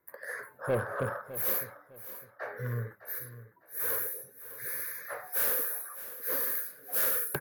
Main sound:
sigh